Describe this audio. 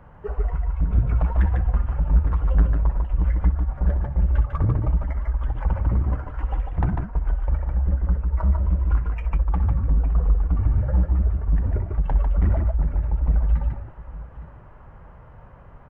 bubbling sewer
made it with glass bottle of tarhun
ambience, ambient, atmosphere, bubbling, creepy, dark, Gothic, haunted, phantom, scary, spooky, suspense, terrifying, terror